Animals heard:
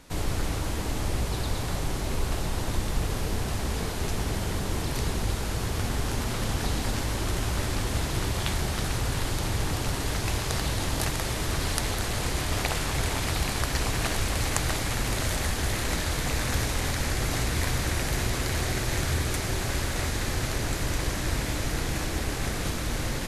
American Goldfinch